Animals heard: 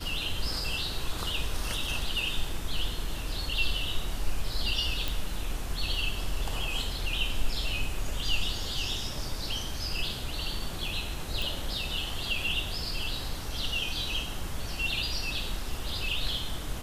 Nashville Warbler, Red-eyed Vireo